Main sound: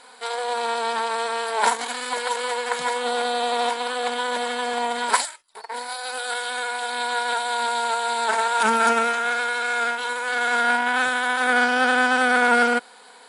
insect buzz